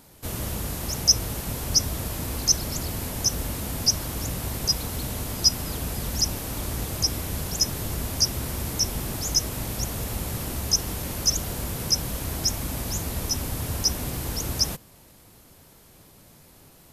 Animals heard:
White-crowned Sparrow, unidentified bird